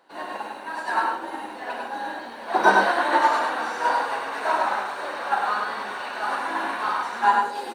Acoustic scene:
cafe